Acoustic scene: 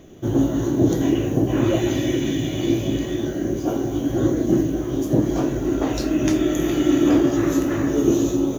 subway